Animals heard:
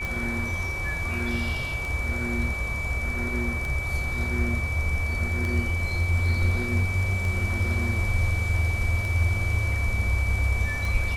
Red-winged Blackbird, unidentified bird